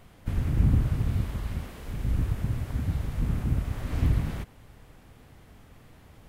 windy mountain plains
A windy afternoon on top of a mountain. There is some interference from 4:25 to 4:18. Recorded with a tascam dr-05.
field-recording, mountain, weather, plains, isolated, plain, mountains, clear, wind, nature, windy, gusts